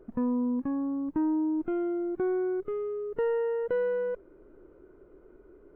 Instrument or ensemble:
electric guitar